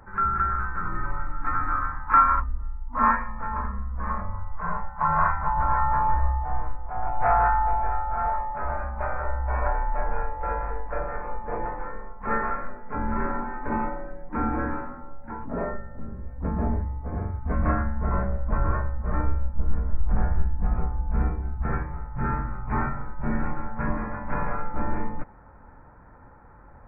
Horror Chain
This is a recording I made of a handle-less serrated knife rubbing against another of the same type, back and forth. I then cut out the lighter points to leave the heavy tones, then I gave it a little stretch and filtered it. Recorded on a Zoom H2.
horror, creepy, deep, eerie, ominous, tones, terrifying, chain, sinister, weird, background, foreground, spooky